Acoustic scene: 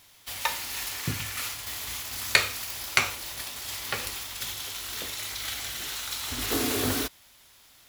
kitchen